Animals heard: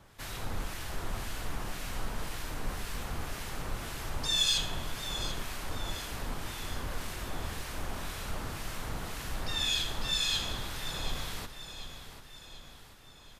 Blue Jay, Winter Wren